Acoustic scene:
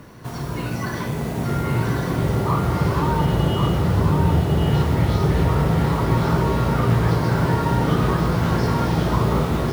elevator